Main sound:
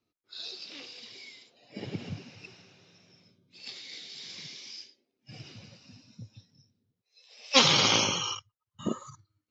sniff